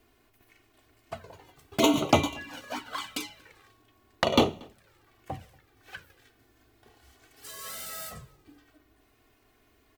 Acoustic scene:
kitchen